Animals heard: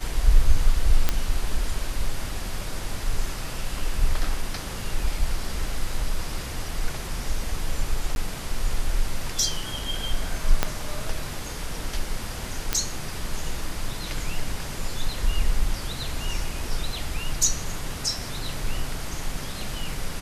Cabanis's Wren, Rufous-capped Warbler